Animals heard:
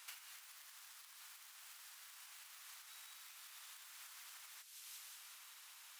American Robin